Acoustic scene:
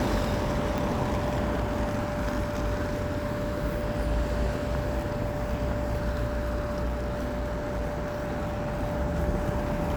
street